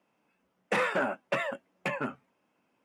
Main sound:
cough